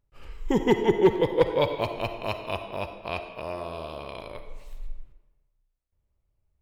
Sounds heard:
laughter, human voice